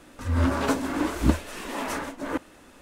rubbing and scraping noise on a leather of a jdembe.
I'm interest about what you do with this sort of sound.
leather, rubbing, scraping, strange